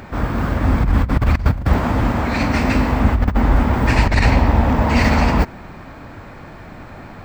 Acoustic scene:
residential area